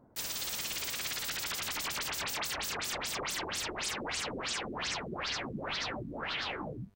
Made with a synthesizer by filtering some white noise and controlling it with an LFO, enjoy!
effects, filter, lfo, synth, transition, white-noise